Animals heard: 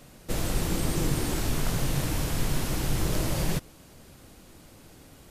Blackburnian Warbler